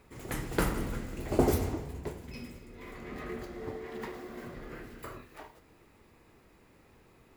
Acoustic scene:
elevator